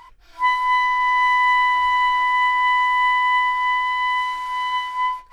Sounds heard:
wind instrument and woodwind instrument, musical instrument, music